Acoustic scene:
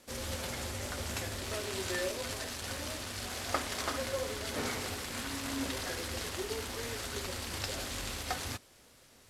restaurant